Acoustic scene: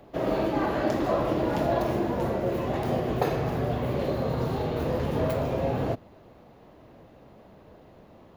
subway station